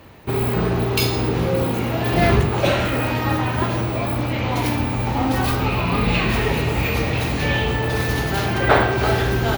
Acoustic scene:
cafe